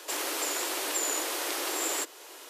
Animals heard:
Brown Creeper, Golden-crowned Kinglet